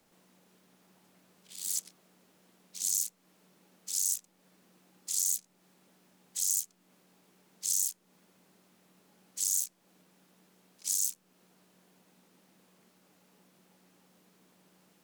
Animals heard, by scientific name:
Chorthippus brunneus